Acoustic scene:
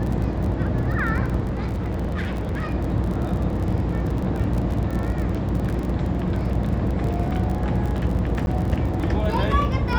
park